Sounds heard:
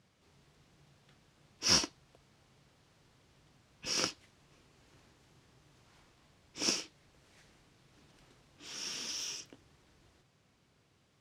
cough, respiratory sounds